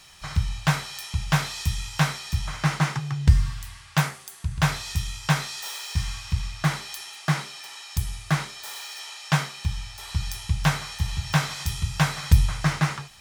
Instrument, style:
drum kit, rock